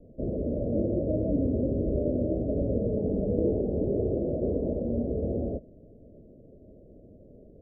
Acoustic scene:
crowded indoor